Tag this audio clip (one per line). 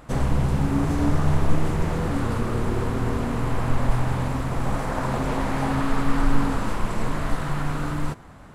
gas
time
gas-station
traffic
station
summer
los-angeles
night